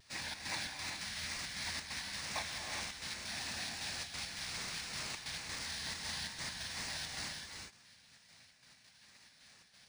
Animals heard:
Eastern Phoebe